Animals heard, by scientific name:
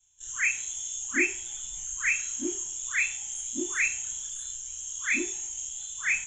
Leptodactylus fuscus, Leptodactylus labyrinthicus